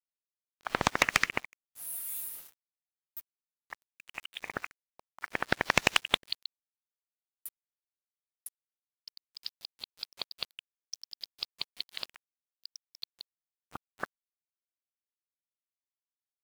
Bats in Highgate Wood
Bats, Field-recording, Nature